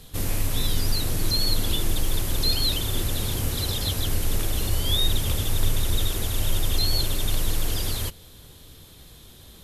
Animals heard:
Hawaii Amakihi, Warbling White-eye